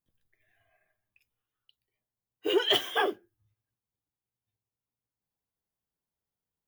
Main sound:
sneeze